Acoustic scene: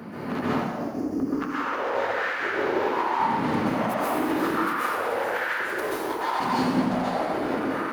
residential area